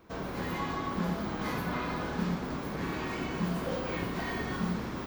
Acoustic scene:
cafe